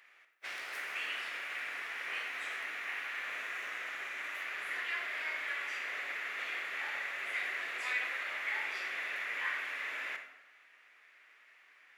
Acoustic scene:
subway